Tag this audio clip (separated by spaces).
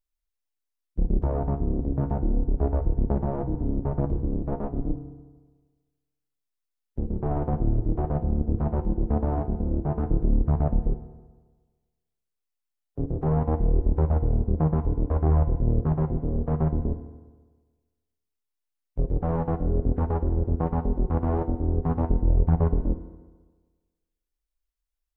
synth synthesis house dance electro bounce dub-step effect acid bassline analog loop ambient retro sound techno bass club trance electronic